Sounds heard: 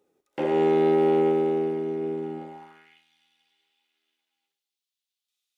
bowed string instrument, musical instrument, music